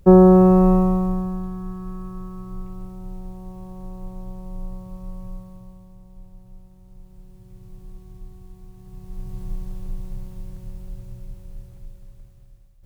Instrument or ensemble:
grand piano